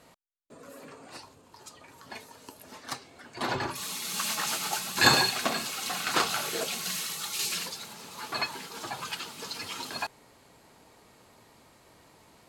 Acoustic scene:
kitchen